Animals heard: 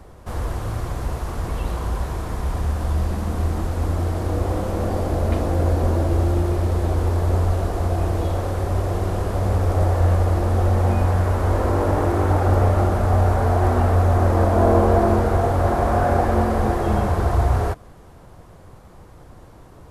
unidentified bird